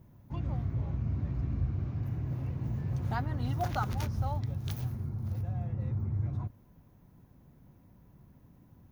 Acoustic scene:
car